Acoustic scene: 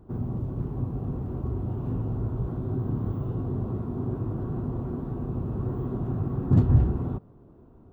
car